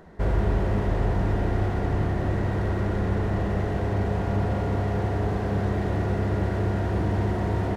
Fan Ventilation Mono 7
Ventillation ambience from Lillehammer Norway
ambience, ambiance, soundscape, atmosphere, atmo, white-noise, atmos, ambient, background, general-noise, background-sound